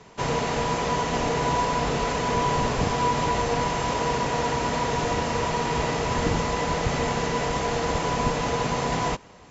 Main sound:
fan